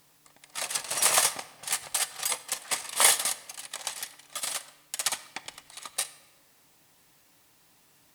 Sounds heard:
cutlery and silverware, domestic sounds and home sounds